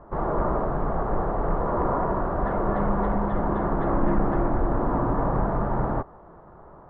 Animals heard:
Northern Cardinal, Red-bellied Woodpecker